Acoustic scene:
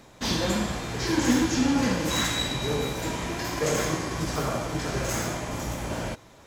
subway station